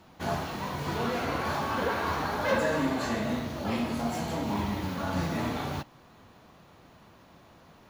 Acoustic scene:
crowded indoor